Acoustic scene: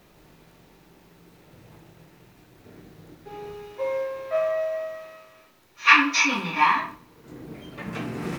elevator